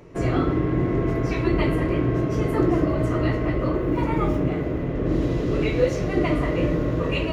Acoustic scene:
subway